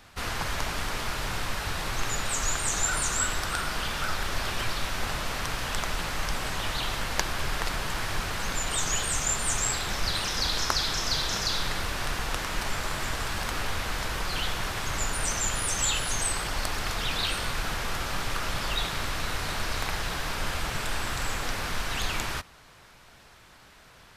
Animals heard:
American Crow, Blackburnian Warbler, Ovenbird, Red-eyed Vireo